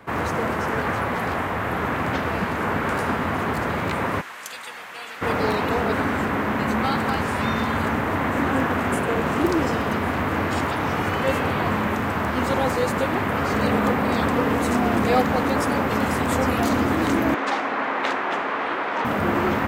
Omsk Victory park 11
Athmosphere in the Victory park, Russia, Omsk. Place slightly into the interior of the park. Hear noise of cars from nearby highway. Children plays. Two women speak on russian.
XY-stereo.
athmosphere, russian-spech, noise, Omsk, park, Russia, victory-park